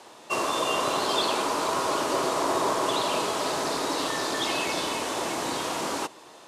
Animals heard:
Hermit Thrush, Ovenbird, Red-eyed Vireo